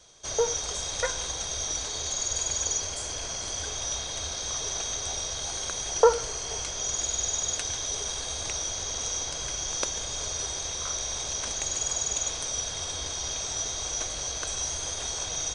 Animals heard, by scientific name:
Boana faber, Phyllomedusa distincta